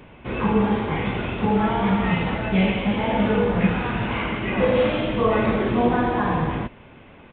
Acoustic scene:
subway station